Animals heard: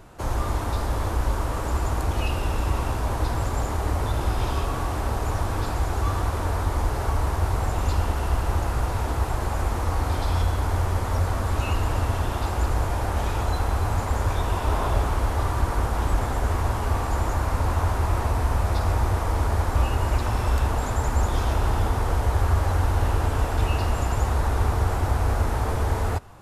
Black-capped Chickadee, Common Grackle